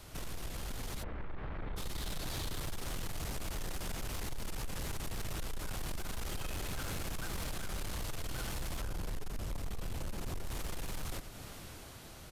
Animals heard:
American Crow, Ovenbird